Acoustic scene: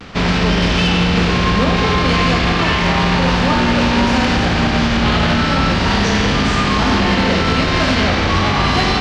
cafe